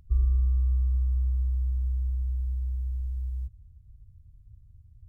hammer on metal plate 01
A hammer hits a metal plate.
Recorded with the Fostex FR2-LE and the JrF C-Series contact microphone.